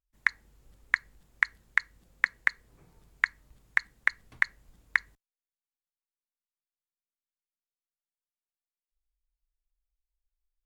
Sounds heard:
telephone, typing, alarm, domestic sounds and home sounds